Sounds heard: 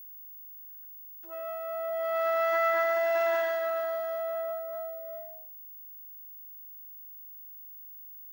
wind instrument and woodwind instrument, musical instrument, music